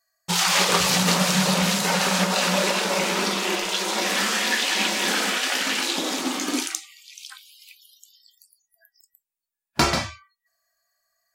Pouring Water (Long)
Water pouring into a bucket.
Bucket, Water, Drink, Liquid, Pour, Splash, Pouring